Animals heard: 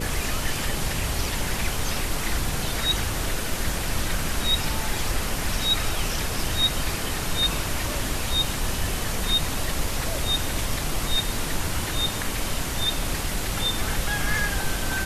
Pygmy Batis